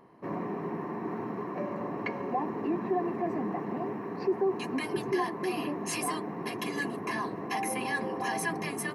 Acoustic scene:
car